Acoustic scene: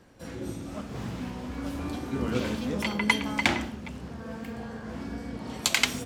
restaurant